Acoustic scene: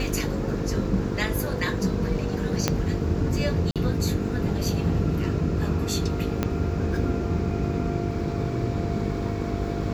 subway